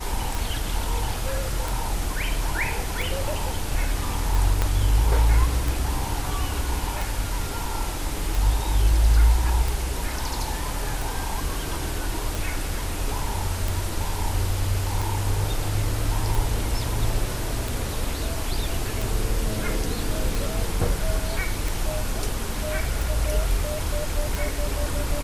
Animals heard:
Emerald-spotted Wood-Dove